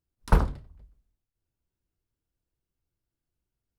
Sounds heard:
slam, wood, door, domestic sounds and home sounds